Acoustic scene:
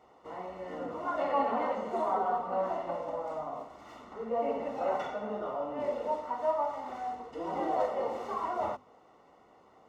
crowded indoor